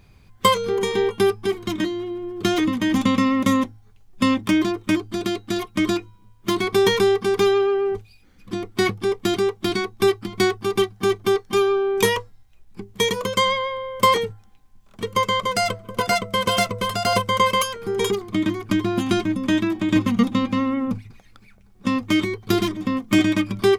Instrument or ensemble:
acoustic guitar